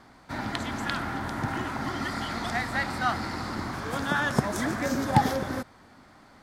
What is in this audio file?
Soccer Atmo Kids Background Machien
Some Atmos with Kids (14-16) playing a real soccergame / Coach shouting / Parents around / The language is german. Good for Background to have a real game going on.
There are different Moments edited together - so listen to the complete Clip. Hopefully u find the right little moment. Good luck and have fun
atmo, atmosphere, ball, coach, football, fussball, game, german, goal, Jugendliche, kick, kids, match, play, shooting-ball, shouting, soccer, sport